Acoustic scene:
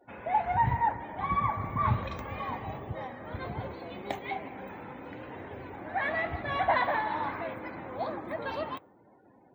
residential area